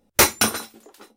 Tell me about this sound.
Break of a Small Part of a Lightbulb that Falls on the Ground
wooden, break, light, bulb, fall, glass, falls, shatter, ground, small, crash, smash, part, light-bulb, wood